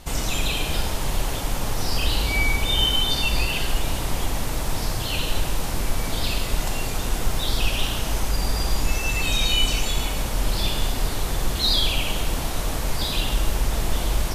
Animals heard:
Black-throated Green Warbler, Blackburnian Warbler, Hermit Thrush, Red-eyed Vireo